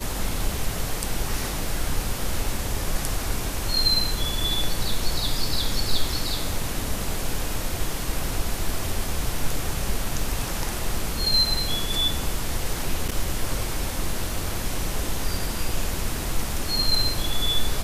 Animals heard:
Black-capped Chickadee, Black-throated Green Warbler, Ovenbird